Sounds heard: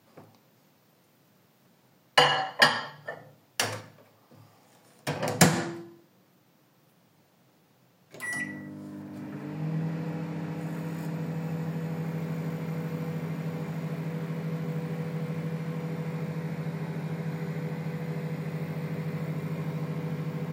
cutlery dishes, microwave